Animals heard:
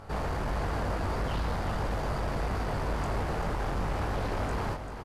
unidentified bird